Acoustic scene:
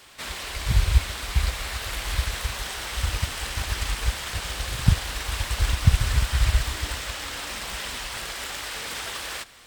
park